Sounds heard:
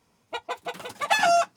chicken and rooster, fowl, livestock and farm animals and working animals, animal